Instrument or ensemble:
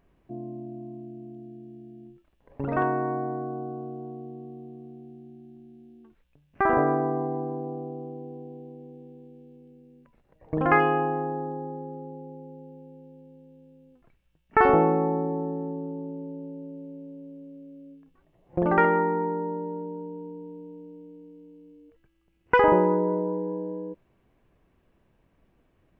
electric guitar